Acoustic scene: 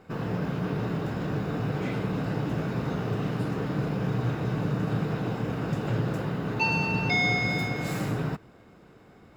elevator